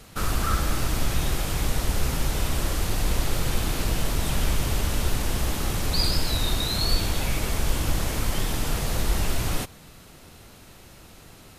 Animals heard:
American Crow, Eastern Wood pewee